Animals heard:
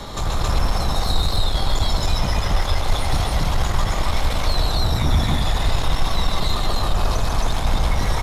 Canada Goose, unidentified bird